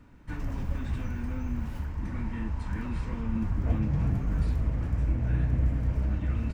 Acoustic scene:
bus